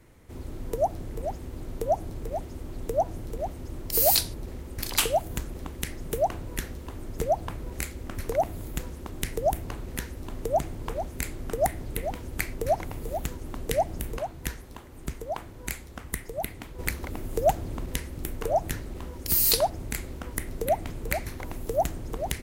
SonicPostcard WB Felix
Here's the SonicPostcard from Felix, all sounds recorded and composition made by Felix from Wispelbergschool Ghent Belgium
belgium, cityrings, ghetn, sonicpostcards, wispelberg